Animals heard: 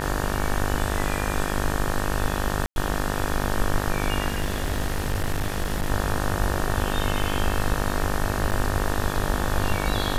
Blue Jay, Ovenbird, Wood Thrush